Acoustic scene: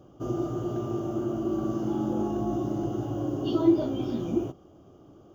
bus